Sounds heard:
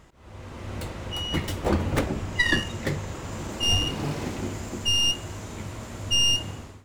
sliding door, train, rail transport, vehicle, door, domestic sounds and home sounds